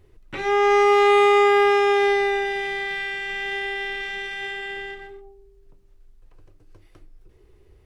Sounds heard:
bowed string instrument, musical instrument, music